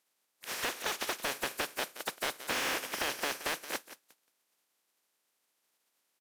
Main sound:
laughter